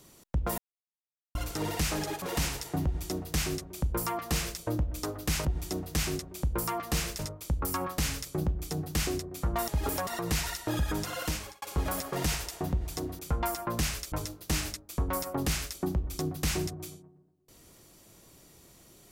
Distro Loop
electronic, comppression, synths, fx, reverb, club, drums, clip, beat, flanger, trance, eq, limters, fruity-loops, sample, loop, dubstep, 2013, practise, mastering, house, bass, free, delay